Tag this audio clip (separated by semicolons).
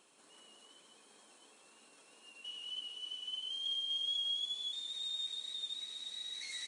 boil; boiling; hot; kettle; kitchen; making-coffee; pot; steam; stove; tea; teapot; water; whistle; whistling; whistling-teapot